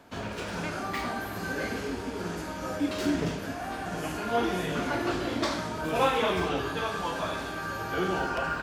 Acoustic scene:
cafe